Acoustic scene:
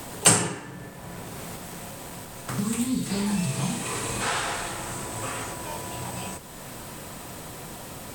elevator